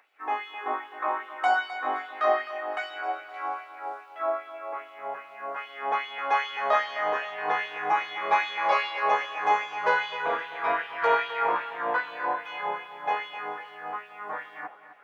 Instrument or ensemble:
solo piano